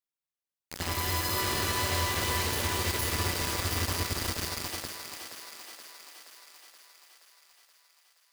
cinematic intro
cinematic, intro, intros, logo, logos, opening, trailer, videos